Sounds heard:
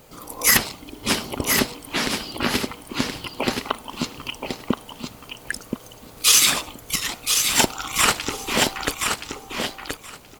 chewing and mastication